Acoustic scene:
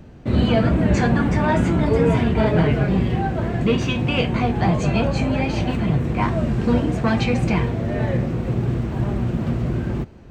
subway